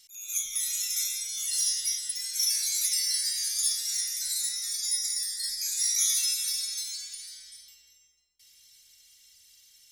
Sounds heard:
wind chime, chime, bell